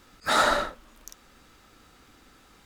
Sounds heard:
breathing, respiratory sounds